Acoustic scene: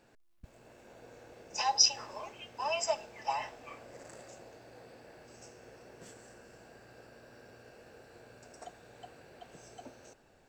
car